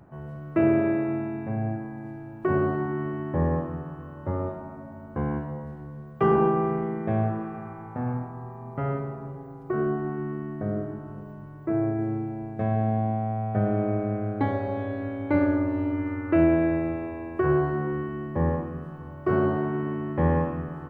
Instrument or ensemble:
solo piano